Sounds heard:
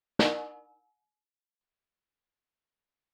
snare drum, drum, percussion, musical instrument, music